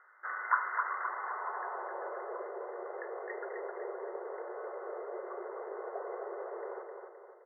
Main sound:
pump